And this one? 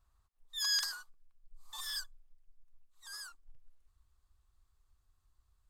whistle grass
Whistle with a blade of grass.
A piece of grass is lying between two thumbs and blowing!
nature, whistlereed-instrument